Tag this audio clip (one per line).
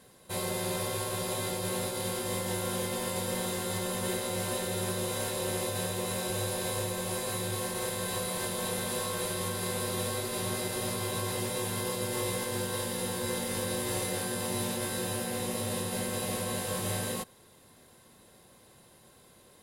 digital
ominous
witch-house